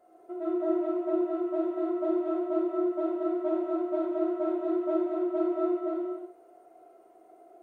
Different examples of a samba batucada instrument, making typical sqeaking sounds. Marantz PMD 671, OKM binaural or Vivanco EM35.
samba, percussion, rhythm, groove, drum, brazil, pattern